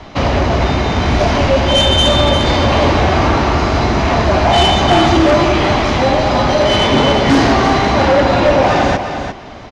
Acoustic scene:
subway station